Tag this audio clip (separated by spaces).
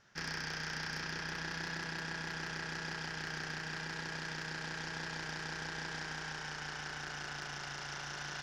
lumps music movie toolbox fragments melody bits